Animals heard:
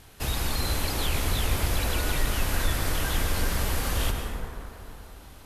Eurasian Skylark